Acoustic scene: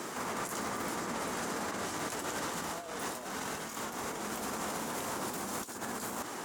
residential area